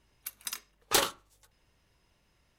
Some metallic/mechanical sounds